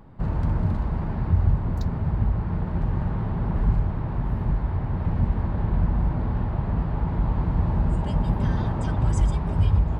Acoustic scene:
car